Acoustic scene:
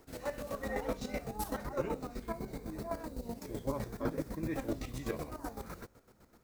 crowded indoor